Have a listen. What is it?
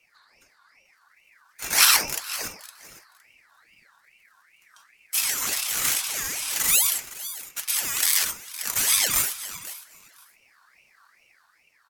Spring metal grind squeak
Sounds of metal squeaking grinding and a springy noise.
Have a great day!